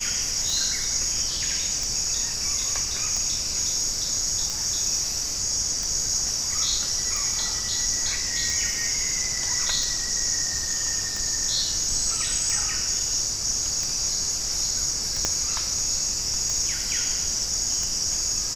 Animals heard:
Buff-breasted Wren, Pygmy Antwren, Rufous-fronted Antthrush